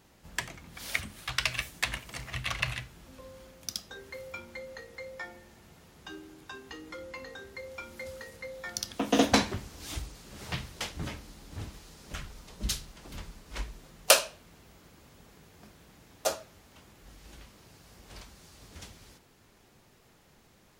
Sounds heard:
footsteps, keyboard typing, light switch, phone ringing